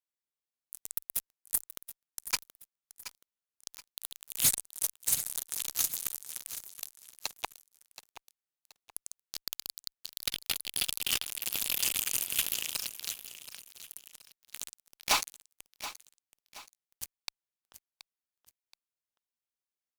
Tapping a hard boiled egg with a spoon, then peeling the egg and letting the shell fall into a plastic yogurt cup. It has been denoised using Audacity.